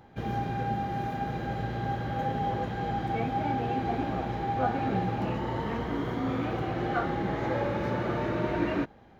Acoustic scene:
subway